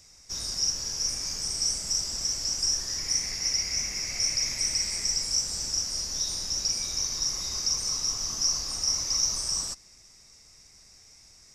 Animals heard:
Hauxwell's Thrush, Plumbeous Antbird, Plumbeous Pigeon